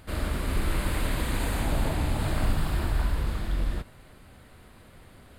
Cafeteria exterior (next to road and supermarket)
Calm cafetria placed in the exterior of the university. Tipical sounds of a caferteria like cups, tables or chairs can be apreciated, also some dialogs in Castillian.
Next to road and supermarket.
Recorded with headword binaural microphones Soundman OKM